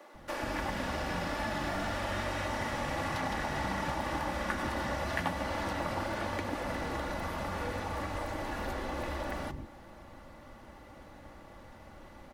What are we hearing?
Pague, Staro Mesto, City Center part.1
Prague city center recorded with Zoom H-1 on 21th December 2013.